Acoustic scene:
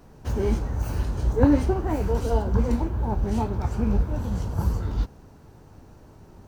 park